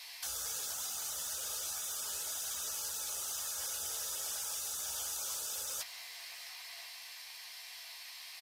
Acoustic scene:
restroom